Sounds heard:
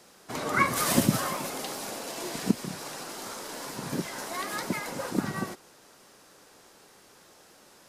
human group actions